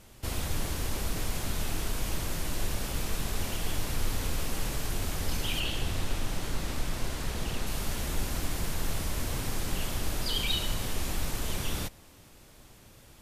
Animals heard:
Black-throated Green Warbler, Red-eyed Vireo